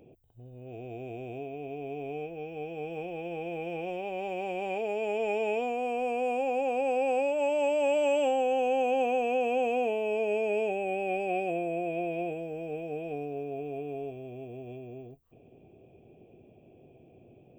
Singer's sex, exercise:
male, scales